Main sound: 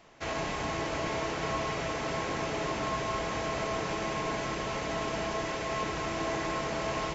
fan